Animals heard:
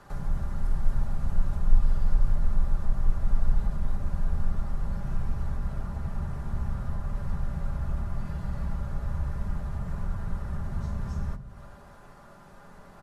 Gray Catbird, unidentified bird